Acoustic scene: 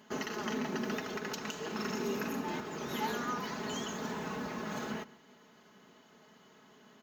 park